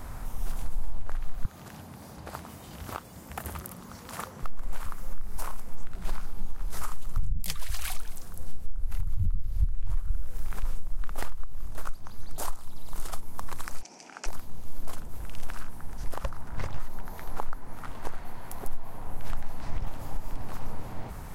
Footsteps on gravel, birdsong, power transformer, rock splash, highway traffic.
powerline, rocksplash, field-recording, birdsong, gravel, traffic